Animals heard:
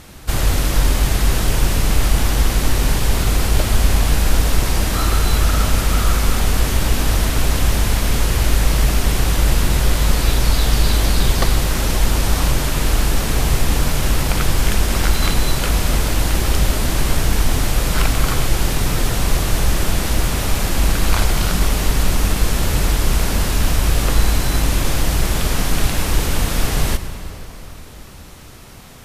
American Crow, Black-throated Green Warbler, Ovenbird